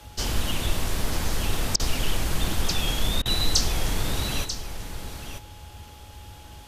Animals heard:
Eastern Chipmunk, Eastern Wood pewee, Red-eyed Vireo